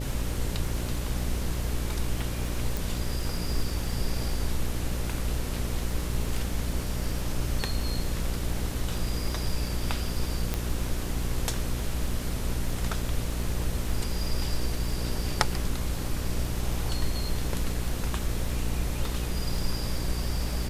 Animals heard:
Black-throated Green Warbler, Dark-eyed Junco, Swainson's Thrush